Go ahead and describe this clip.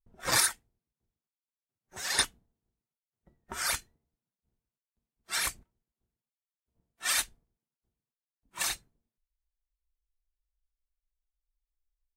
Weapon SwordDraw
A sword draw sound I made by scraping a machete on a sledge hammer. Recorded with my Walkman Mp3 Player/Recorder. Simulated stereo, digitally enhanced.